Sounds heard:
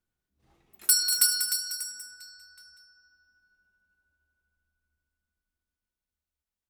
doorbell, door, domestic sounds and home sounds, alarm